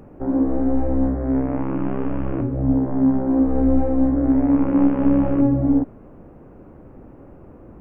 A dark ghostly sound.Made with Ableton.
ambient, dark